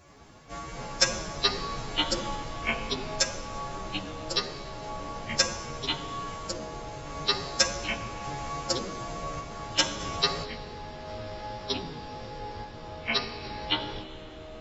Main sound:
valve